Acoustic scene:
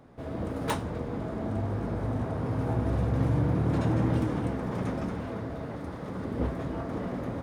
bus